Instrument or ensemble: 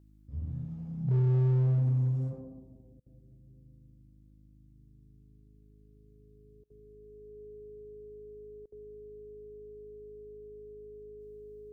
bass drum